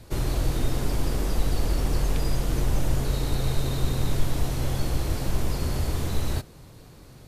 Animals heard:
Winter Wren